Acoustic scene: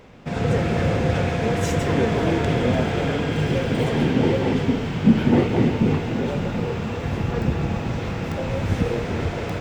subway